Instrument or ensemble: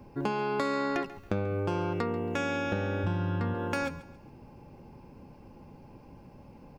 acoustic guitar